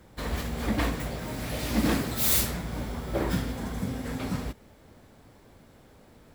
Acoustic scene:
cafe